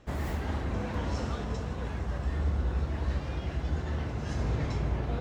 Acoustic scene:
residential area